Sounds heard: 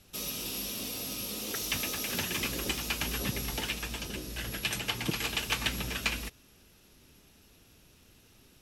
keyboard typing, vacuum cleaner